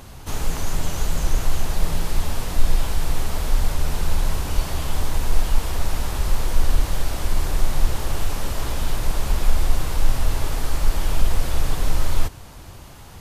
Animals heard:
Black-and-white Warbler